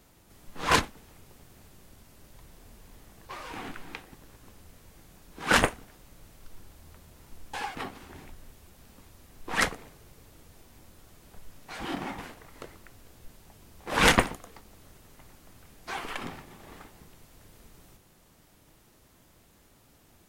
Bag rustle
Picking stuff up from a bag. Recorded with an Zoom H4n.